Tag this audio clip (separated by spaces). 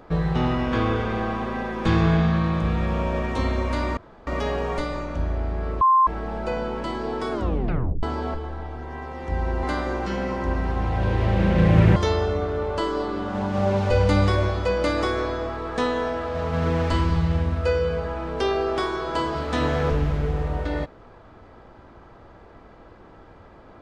ambiance scary synth background piano game song retro ethereal 16bit music airy